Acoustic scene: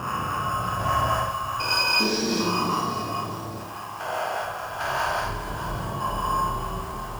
elevator